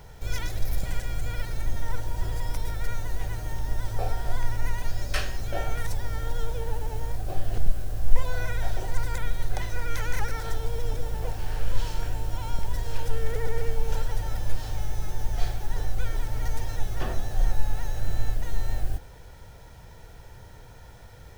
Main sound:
mosquito